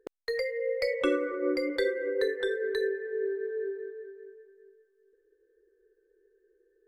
a sleep sfx that you usually hear in RPG game on choosing sleep option.